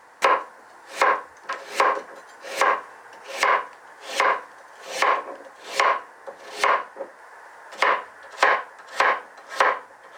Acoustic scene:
kitchen